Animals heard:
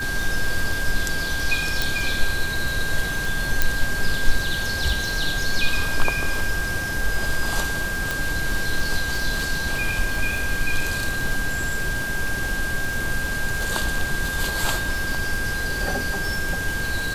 Blue Jay, Ovenbird, Winter Wren